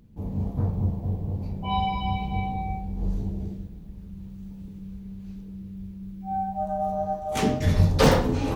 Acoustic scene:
elevator